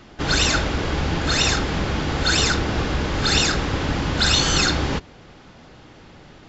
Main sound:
slide rail